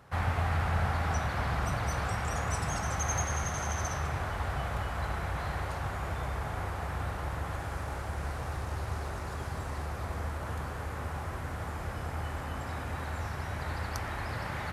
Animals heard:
Common Yellowthroat